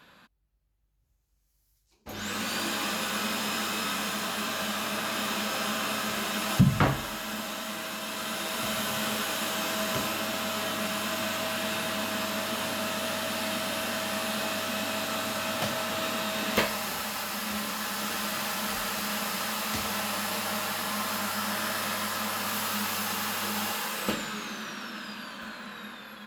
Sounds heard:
vacuum cleaner